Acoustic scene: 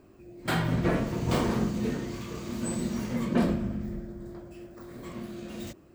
elevator